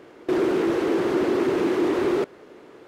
Analogue white noise BP filtered, center around 360Hz
Doepfer A-118 White Noise through an A-108 VCF8 using the band-pass out.
Audio level: 4.5
Emphasis/Resonance: 9
Frequency: around 360Hz
Recorded using a RME Babyface and Cubase 6.5.
I tried to cut seemless loops.
It's always nice to hear what projects you use these sounds for.